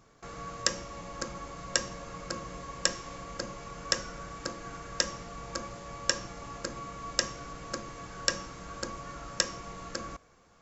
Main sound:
valve